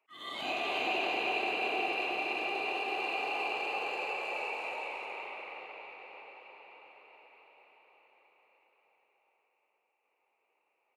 4. of 4 Monster Screams (Dry and with Reverb)
Monster Scream 4 WET